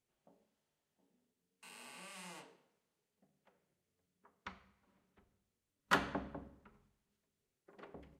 Room door open and close
The sound of a traditional house/rooms door. Its made of wood and not at all big or heavy.
creak, door, house, room, wooden